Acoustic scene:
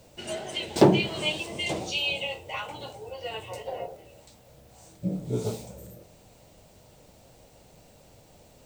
elevator